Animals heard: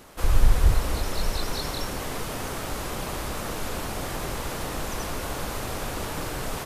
MacGillivray's Warbler